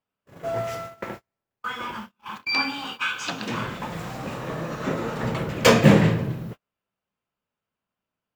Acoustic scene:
elevator